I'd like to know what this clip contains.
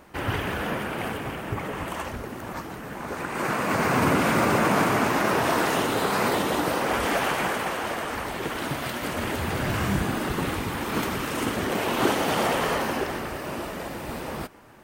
The sound of the waves at Victoria beach in Laguna Beach California. Recorded with my standard voice recorder from my Galaxy 7 Samsung smartphone.